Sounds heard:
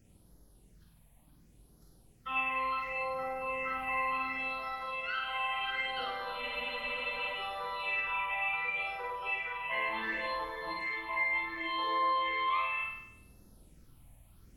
phone ringing